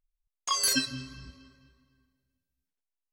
HUD-CLOSE01
beep, bleep, blip, click, event, game, hud, sfx, startup